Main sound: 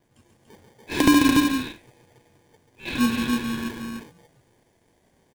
sniff